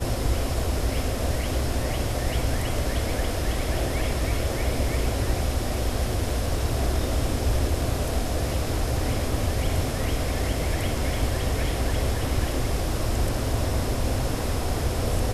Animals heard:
Northern Cardinal